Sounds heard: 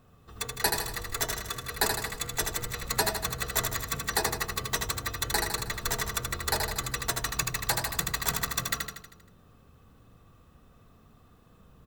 alarm, clock, mechanisms